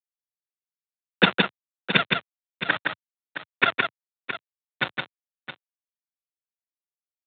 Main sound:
cough